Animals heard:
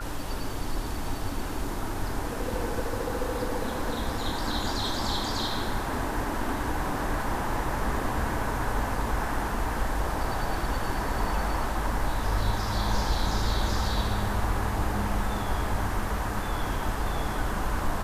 Blackburnian Warbler, Blue Jay, Dark-eyed Junco, Ovenbird, Pileated Woodpecker